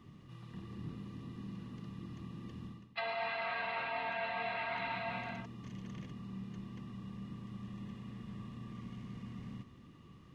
CR InteriorMacPro
Mac Pro starting up, running, and shutting down - interior perspective.
fan, clicks, start